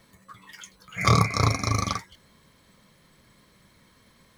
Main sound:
throat clearing